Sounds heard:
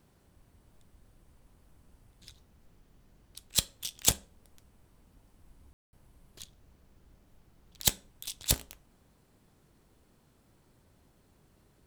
fire